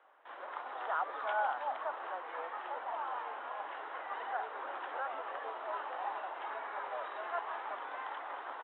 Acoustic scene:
park